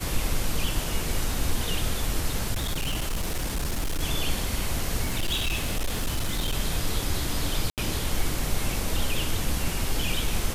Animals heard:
Ovenbird, Red-eyed Vireo